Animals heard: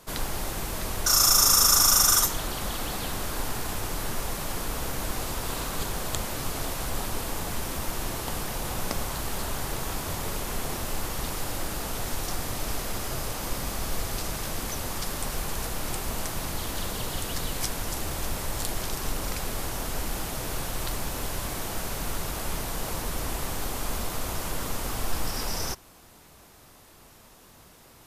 Northern Parula, Northern Waterthrush, Red Squirrel